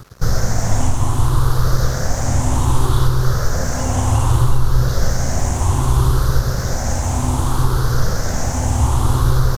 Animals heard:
Tufted Titmouse